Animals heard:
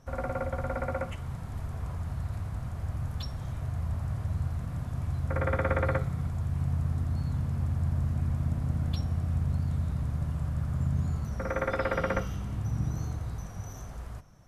European Starling, Red-winged Blackbird, unidentified bird